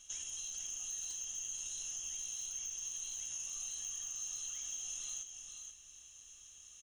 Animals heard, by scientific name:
Leptodactylus fuscus